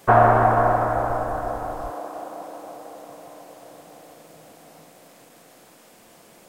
propane tank deep hit 1
Field recording of approximately 500 gallon empty propane tank being struck by a tree branch. Recorded with Zoom H4N recorder. For the most part, sounds in this pack just vary size of branch and velocity of strike.
field-recording, hit, metallic, propane, reverberation, tank, wood